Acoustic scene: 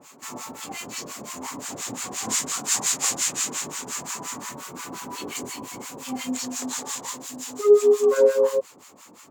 elevator